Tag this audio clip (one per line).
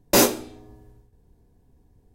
avedis
drum
heavy
hihat
kit
metal
zildjian